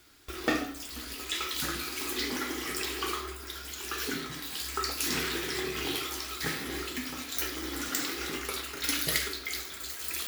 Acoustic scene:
restroom